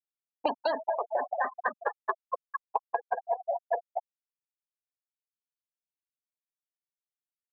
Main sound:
laughter